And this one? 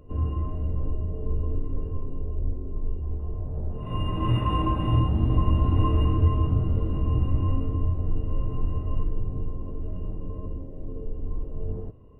Dark Ambient 018
ambience, ambient, atmos, atmosphere, background, background-sound, dark, soundscape